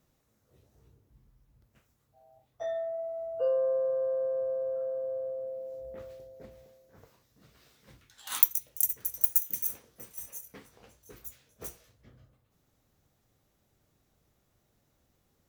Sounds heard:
bell ringing, footsteps, keychain